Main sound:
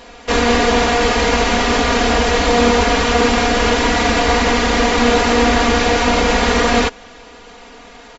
fan